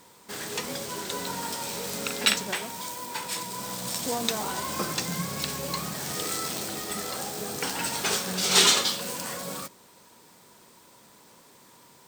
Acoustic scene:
restaurant